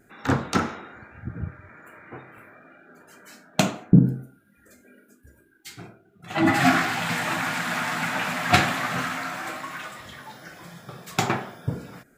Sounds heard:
door open close, light switch, toilet flushing